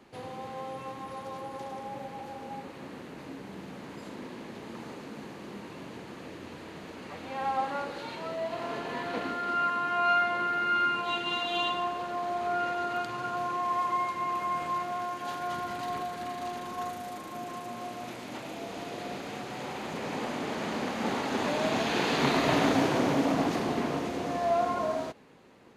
The sound of the evening call to prayer. Recorded in the Bambalapitiya area of Colombo, Sri Lanka near a mosque as people make their way to pray. The sound of people passing, crows and traffic can also be heard.